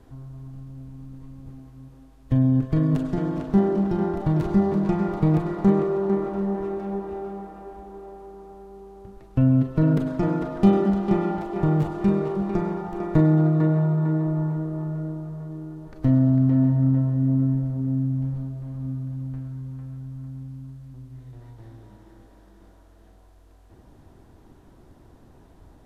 Atmospheric guitar sound
Software: Guitar Rig.
Atmospheric acoustic music with powerfull reverb effect.